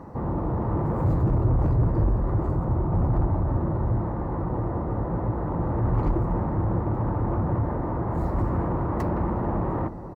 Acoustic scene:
car